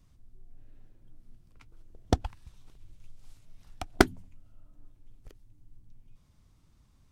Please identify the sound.
CAIXINHA DE OCULOS
microfone condensador, cardióide/ fonte do som: pessoa abrindo e fechando uma caixa de óculos.